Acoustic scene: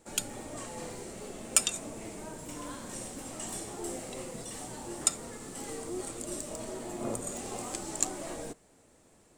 restaurant